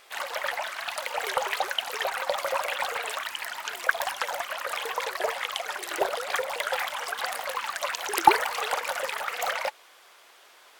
water flows over rock
A half mile into the woods is a small clearing. The clearing is created by a large area of granite, upon which vegetation can not grow. There is a small stream that starts at the top of the granite swath. The water flow changes many times before leaving the granite for more vegetation. This is a close-up recording of water flowing quickly over a bump of rock, which occurs near the top of the granite slab. Recorded with a Zoom H4 on 25 July 2007 near Rosendale, NY, USA.
fall, rocks, water, stream, woods, field-recording